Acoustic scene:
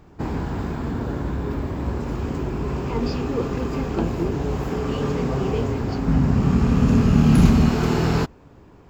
street